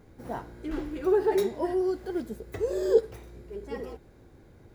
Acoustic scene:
restaurant